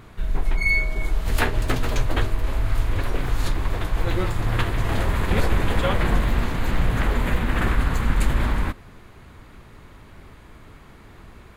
198 BI VIENNA schottering metro elevator 170713 0144
Recording of a elevator ride from a metro platform Schottering, Vienna, Austria.
Binaural recording made with Soundman and Zoom H2n
austria, field-recording, elevator, platform, metro, binaural